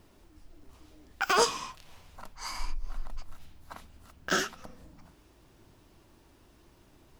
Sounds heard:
human voice